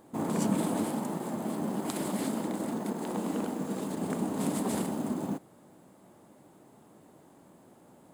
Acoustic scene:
car